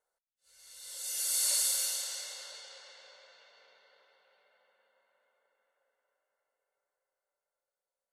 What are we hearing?
cymbal-sizzle-reverb-high
paiste, cymbal, white, scrape, production, zildjian, drums, ride, crash, percussion, sizzle, splash, sabian, cymbals, 1-shot, hi-hat